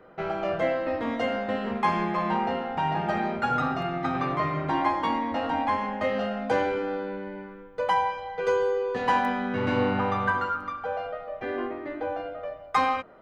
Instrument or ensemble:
solo piano